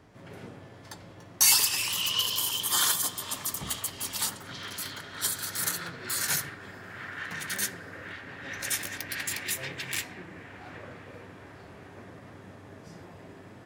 Audio of a barista making a cappuccino from start to finish. Recorded via boom mic in a small coffee shop in Charlotte NC.